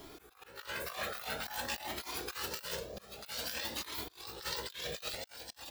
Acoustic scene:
restroom